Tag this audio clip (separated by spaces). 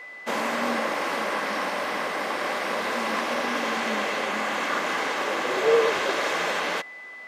gale gust gusts nature storm weather wind windy winter